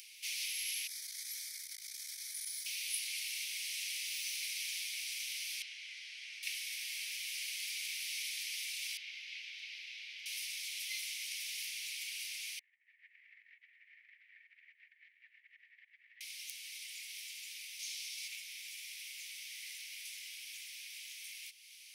street ambiance brooklyn
Recorded from my Brooklyn balcony. General distant street noise, some voices, wind, car doors. One loud car honk.